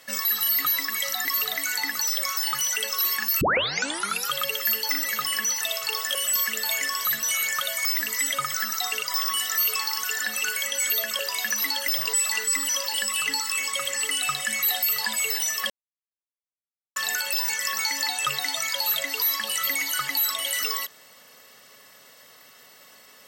One of the sounds i have designed for Corona Vsti.
Pentatonic scale.